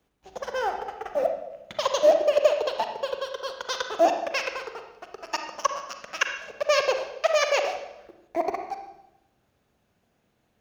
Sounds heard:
laughter, human voice